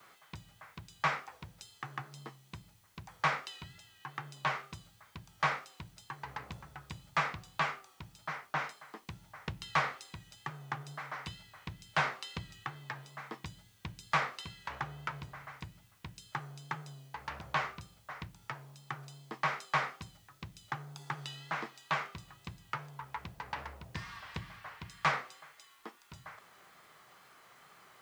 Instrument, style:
drum kit, afrocuban